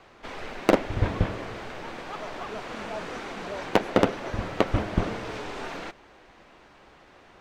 Summer Fireworks on the Beach
Friday night firework display in Bournemouth, UK. August 13th 2021. Field Recording of the whole display on the pier. From about a kilometre distance. Waves on the beach, crowds. Some wind noise. Applause at the end. Zoom H4n Pro woth Rode Videomic.
Field-Recording, beach, Crowd, Fireworks, summer, Bournemouth, evening, West-Cliff